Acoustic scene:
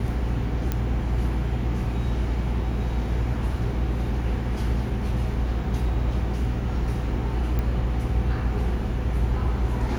subway station